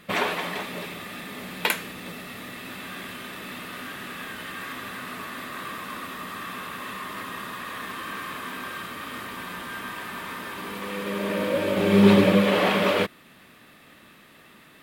It's a washing machine recording